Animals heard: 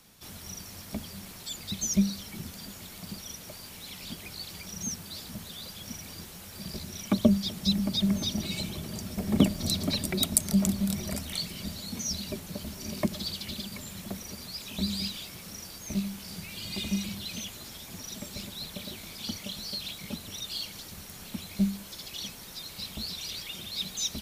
Scarlet-chested Sunbird